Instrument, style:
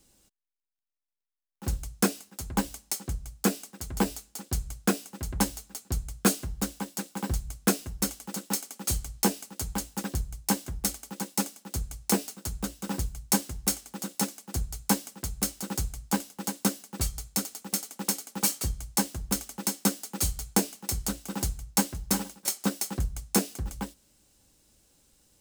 drum kit, dance